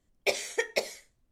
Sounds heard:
cough, respiratory sounds